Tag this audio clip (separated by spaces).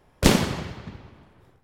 detonation dynamite burst sfx firework boom sondeffect explode eruption bomb blast explosive explosion bang tnt movie